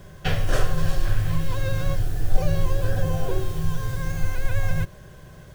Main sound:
mosquito